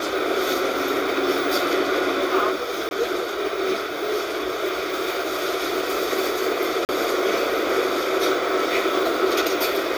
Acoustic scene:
bus